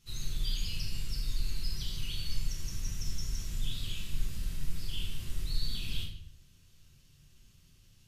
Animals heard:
Black-and-white Warbler, Eastern Wood pewee, Red-eyed Vireo, Winter Wren